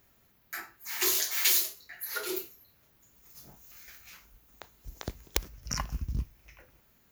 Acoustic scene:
restroom